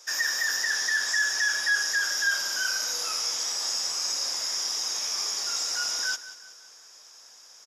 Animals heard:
Buff-throated Woodcreeper, Hauxwell's Thrush